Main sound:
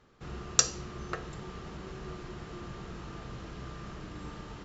valve